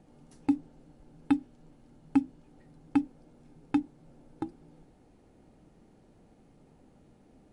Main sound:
drip